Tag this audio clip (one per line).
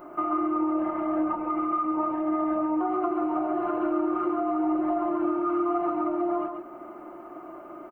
Synth
Logic
Sculpture